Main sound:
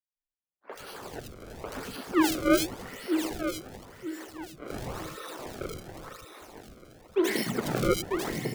sigh